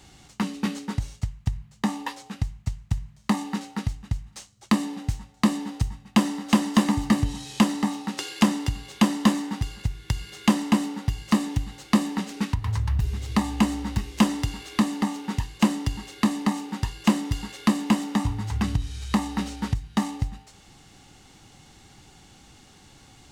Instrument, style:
drum kit, latin